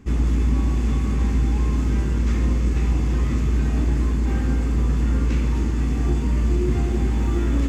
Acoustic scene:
cafe